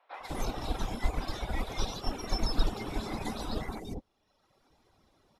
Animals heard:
Red-winged Blackbird, unidentified bird